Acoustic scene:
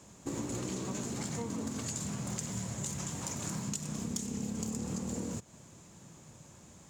residential area